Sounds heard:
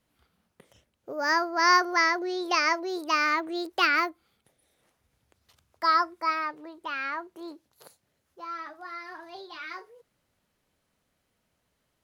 speech, human voice